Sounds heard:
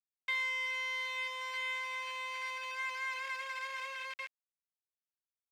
wind instrument and woodwind instrument, musical instrument, music